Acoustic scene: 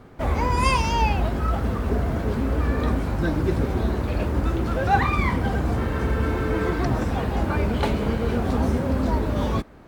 residential area